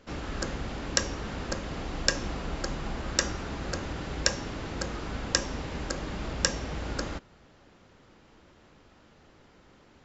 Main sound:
valve